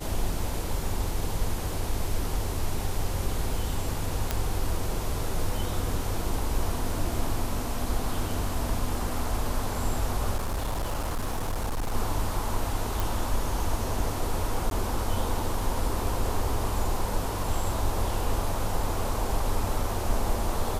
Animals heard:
Blue-headed Vireo, Brown Creeper